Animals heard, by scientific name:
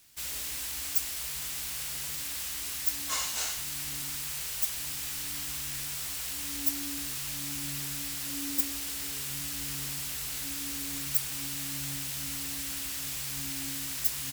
Yersinella raymondii